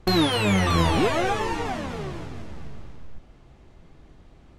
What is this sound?
Generic unspecific arftificial space sound effect that can be used for games e.g. for the beaming something up.
beam, effect, game, hyperstorm, jingle, space